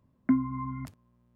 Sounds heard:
organ, keyboard (musical), musical instrument, music